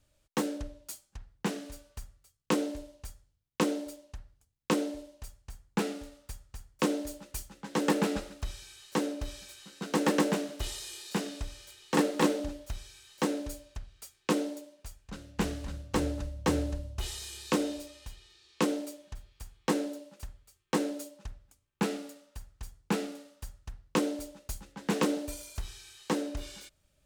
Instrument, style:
drum kit, rock